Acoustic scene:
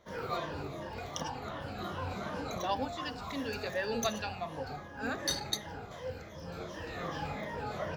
restaurant